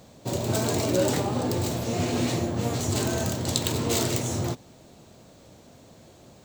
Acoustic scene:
restaurant